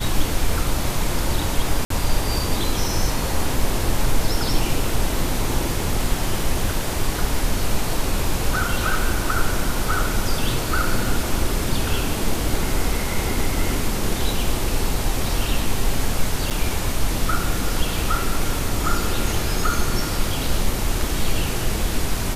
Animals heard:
American Crow, Black-throated Green Warbler, Brown Creeper, Red-eyed Vireo, White-breasted Nuthatch